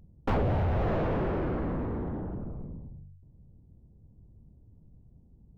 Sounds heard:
explosion